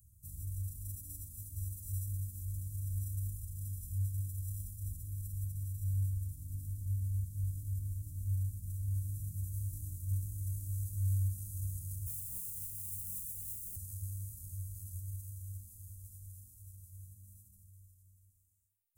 More Ambient sound experiments. Made with Synth 1 and effects from LMMS.
Ambient, Experimental